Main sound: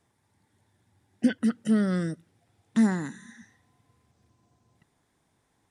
throat clearing